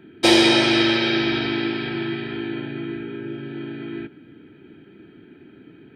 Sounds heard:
crash cymbal, cymbal, percussion, musical instrument, music